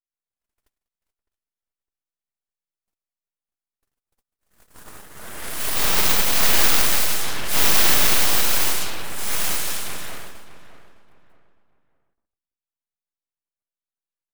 An effected file of the noise from a "blow hole" seaside along the north side of Oahu in Hawaii
rem, breathe, sleep, dreaming, daemon, monster, dragon, breathing